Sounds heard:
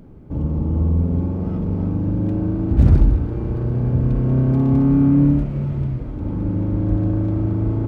accelerating and revving and vroom, engine